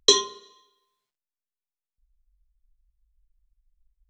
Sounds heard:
cowbell, bell